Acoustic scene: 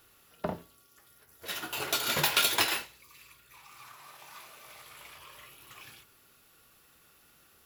kitchen